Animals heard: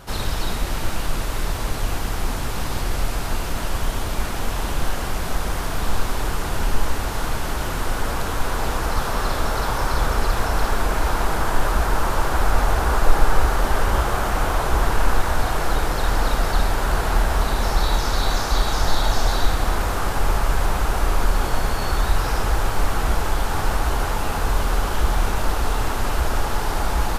Black-throated Green Warbler, Ovenbird